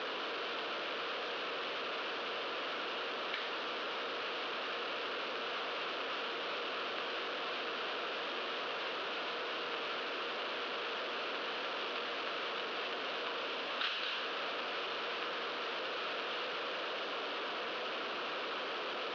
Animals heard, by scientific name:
Isophya kraussii